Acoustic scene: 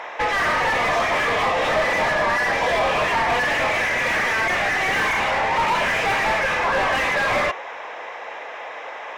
crowded indoor